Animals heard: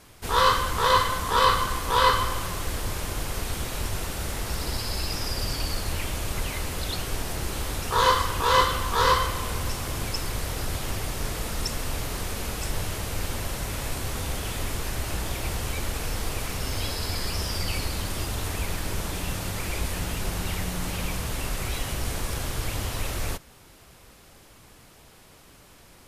Black-headed Grosbeak, Common Raven, Orange-crowned Warbler